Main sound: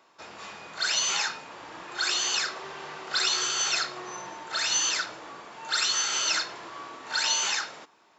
slide rail